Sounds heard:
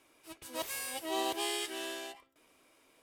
harmonica, musical instrument, music